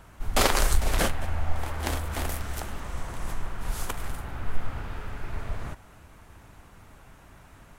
Walking on hard packed crunchy snow in Sand Springs, Oklahoma on a cold night in early January 2010. When not walking, a cool breeze blew and you can hear dogs barking in distance Recorded with Zoom H4